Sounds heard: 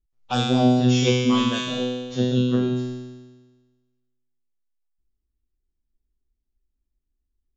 speech synthesizer, speech, human voice